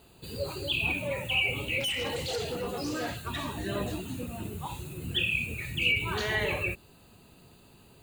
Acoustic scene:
park